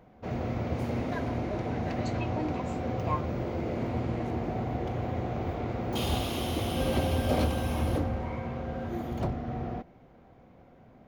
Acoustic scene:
subway